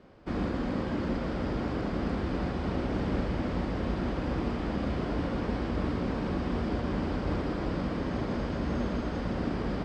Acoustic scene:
residential area